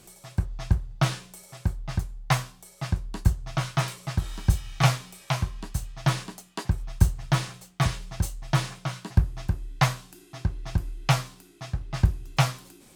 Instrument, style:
drum kit, rock